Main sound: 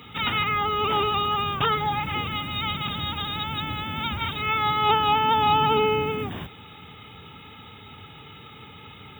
mosquito